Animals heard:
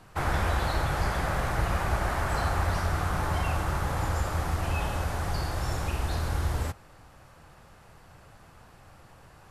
Gray Catbird, Northern Cardinal